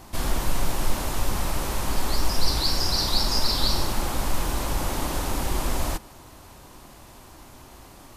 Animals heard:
Common Yellowthroat